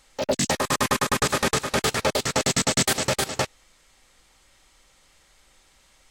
Psy Trance Loop 145 Bpm 08
goa, Loop, Psy, psytrance, Trance